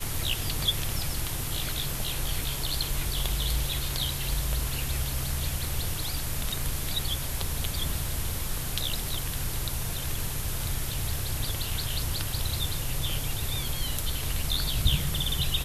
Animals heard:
Eurasian Skylark, Hawaii Amakihi